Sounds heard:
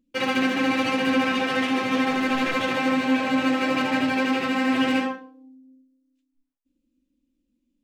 bowed string instrument, musical instrument, music